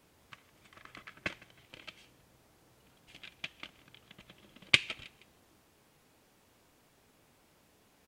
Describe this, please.
Opening a CD case
case, cd, close, compact, disc, open